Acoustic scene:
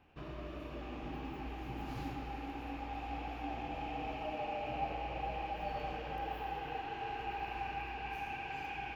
subway station